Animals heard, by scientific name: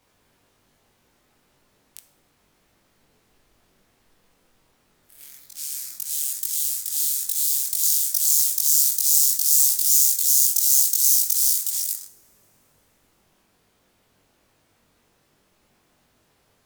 Chorthippus mollis